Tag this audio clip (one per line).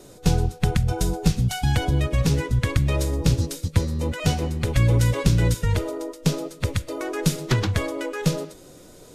80s
bass
beat
comet
disco
drum
electronic
loop
portasound
pss170
retro
slide
snare
synth
techno
yamaha